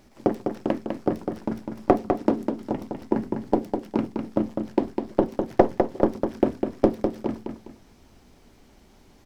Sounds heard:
run